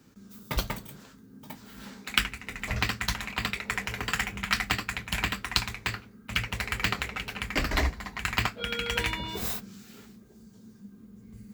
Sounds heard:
bell ringing, keyboard typing